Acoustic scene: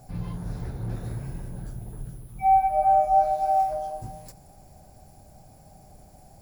elevator